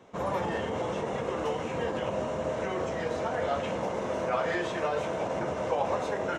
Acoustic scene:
subway